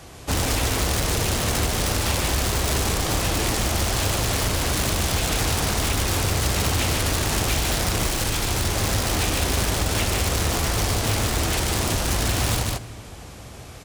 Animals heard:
Common Grackle